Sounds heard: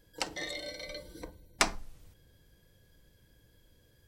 thump and thud